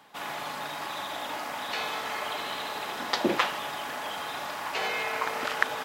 I recorded this sound on my sony handycam outside a nearby church in salzwedel, Germany.this is my first upload on this site.